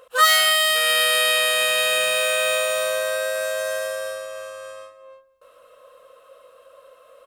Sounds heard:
harmonica, musical instrument, music